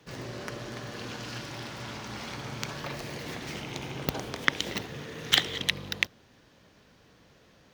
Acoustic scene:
residential area